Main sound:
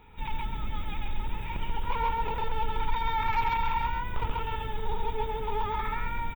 mosquito